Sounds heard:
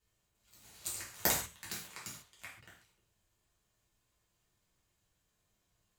wood